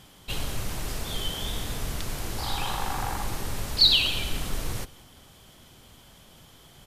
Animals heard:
Blue-headed Vireo, Eastern Wood pewee, Hairy Woodpecker, Red-eyed Vireo